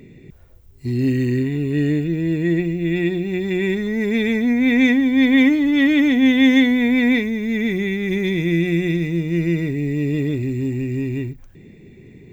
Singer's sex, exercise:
male, scales